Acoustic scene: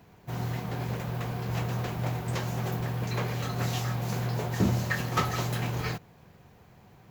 restroom